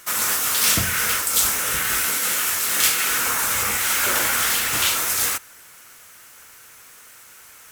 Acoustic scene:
restroom